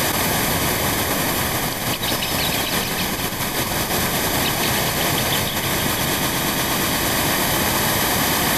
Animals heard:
Gray-crowned Rosy-Finch, White-crowned Sparrow